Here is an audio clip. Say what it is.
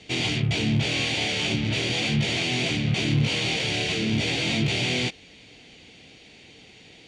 REV LOOPS METAL GUITAR 9
rythum guitar loops heave groove loops